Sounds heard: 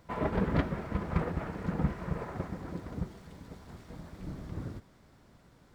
thunder, thunderstorm